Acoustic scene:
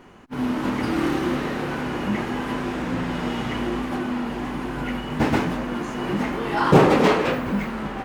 cafe